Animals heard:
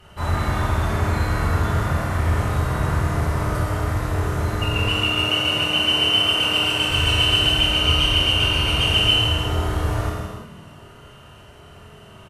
Black-capped Chickadee, Northern Flicker